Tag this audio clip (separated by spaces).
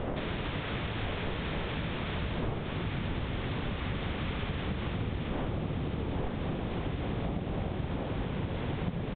thunder field-recording rain storm nature thunderstorm berlin close-up